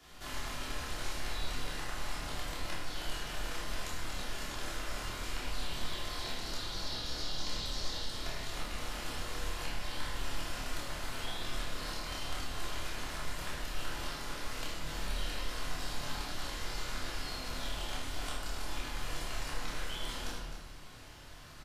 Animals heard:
Blue-headed Vireo, Ovenbird